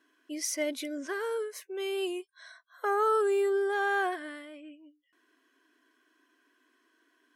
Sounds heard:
female singing, human voice, singing